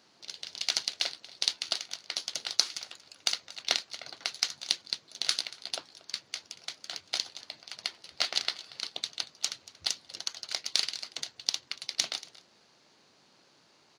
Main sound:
fire